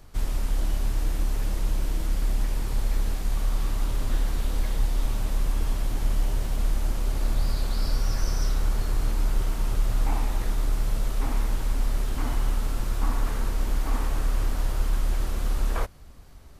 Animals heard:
Northern Parula, Ovenbird